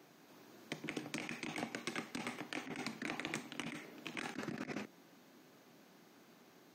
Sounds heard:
keyboard typing